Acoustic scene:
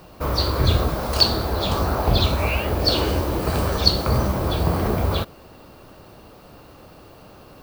park